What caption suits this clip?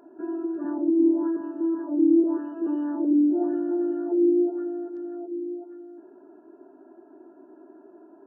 Patch #?? - I added wah to Organ C2 and got this jazzy kind of thing. Quiet a bit less serious compared to the others in this set. >> Part of a set of New Age synths, all made with AnologX Virtual Piano.
ambient, loop, sad